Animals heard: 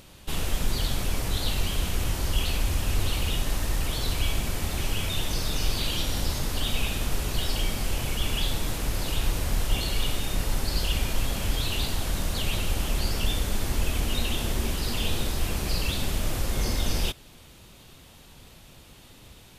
Indigo Bunting, Red-eyed Vireo